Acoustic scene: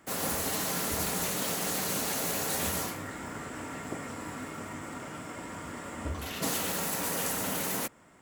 restroom